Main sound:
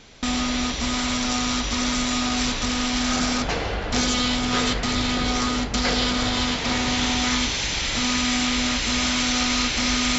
slide rail